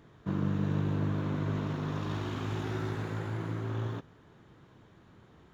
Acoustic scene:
street